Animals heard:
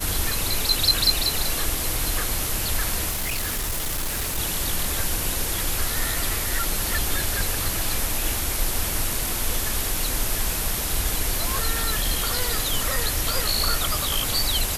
Erckel's Francolin, Eurasian Skylark, Hawaii Amakihi